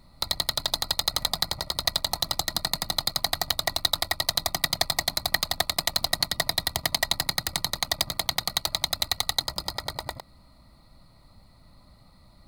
Drilling Fast
Over 1 minute of a fast drilling sound. Made from some sort of clockwork touching the mic and running really fast. Can also sound a bit like a machine gun or another weapon :)
weapon, sci-fi, mechanical, gun, Drilling, tick, mechanism, continuous, machine, pendulum, machine-gun, time, ticking, clockwork, fast, clock, long